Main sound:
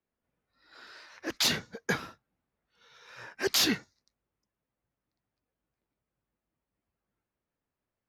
sneeze